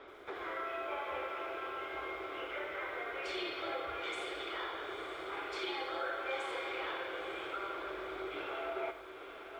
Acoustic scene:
subway